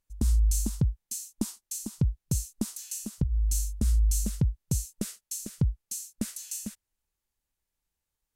Just some beat